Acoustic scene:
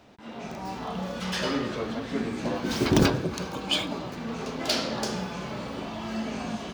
cafe